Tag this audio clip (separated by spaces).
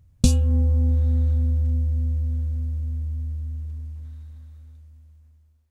household percussion